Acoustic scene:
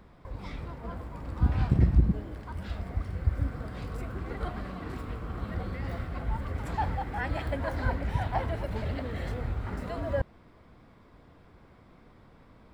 park